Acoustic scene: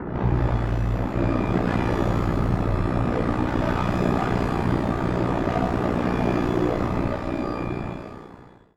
subway